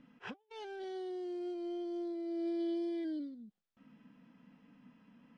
Animal Dog Hound Howl 01
Animal Dog Hound Howl
Animal, Dog, Hound, Howl